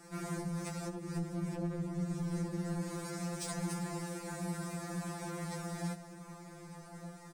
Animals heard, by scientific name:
Yoyetta celis